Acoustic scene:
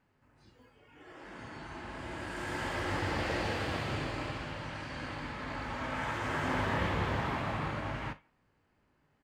street